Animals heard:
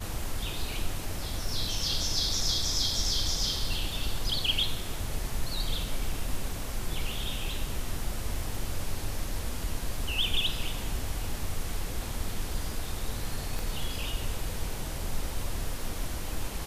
Eastern Wood pewee, Ovenbird, Red-eyed Vireo